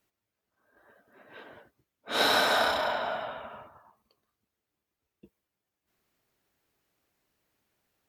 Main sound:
sigh